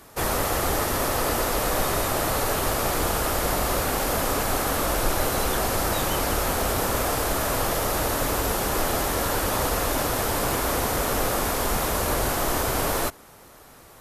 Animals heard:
White-crowned Sparrow